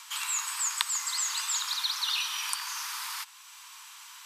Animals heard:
Black-and-white Warbler, Black-throated Green Warbler, Red-eyed Vireo, Yellow-rumped Warbler